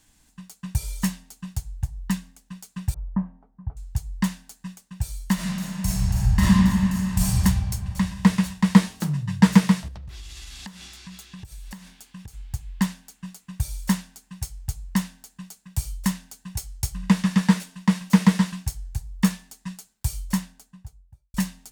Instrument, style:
drum kit, funk